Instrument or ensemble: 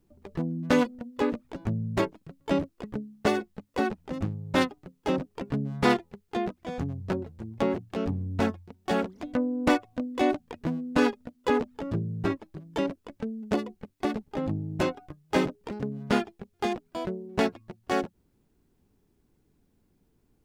acoustic guitar